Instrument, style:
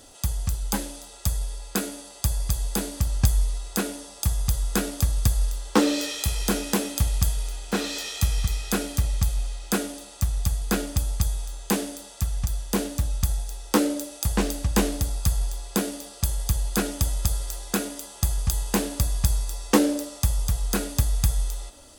drum kit, rock